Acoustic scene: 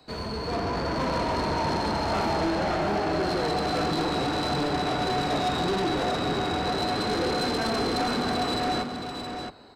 subway station